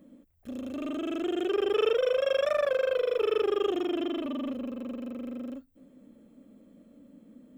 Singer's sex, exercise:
female, scales